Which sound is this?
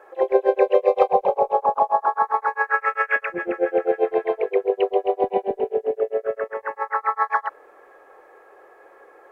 Arp2Soft
Created with a miniKorg for the Dutch Holly song Outlaw (Makin' the Scene)
ambient, synth, electronic, loop, rhythmic, dance, psychedelic, atmosphere, pad, dreamy